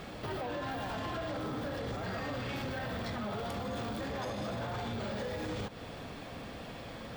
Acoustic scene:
cafe